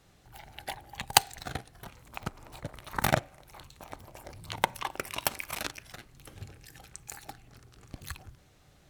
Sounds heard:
chewing and mastication, dog, domestic animals and pets, animal